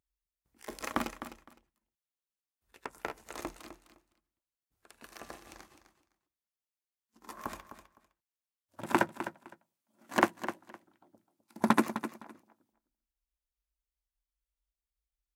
A variety of green bean sounds, recorded on a Sennheisser MKH60 microphone.